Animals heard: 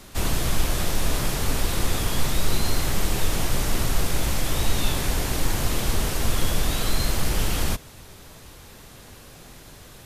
Blue-headed Vireo, Eastern Wood pewee